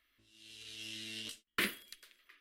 Compound edit to make a buzz...crack! Created for stage play requiring audible power failure cue.